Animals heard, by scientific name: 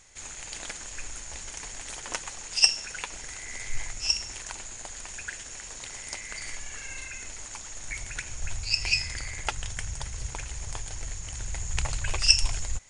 Dendropsophus minutus, Leptodactylus podicipinus, Physalaemus albonotatus, Pithecopus azureus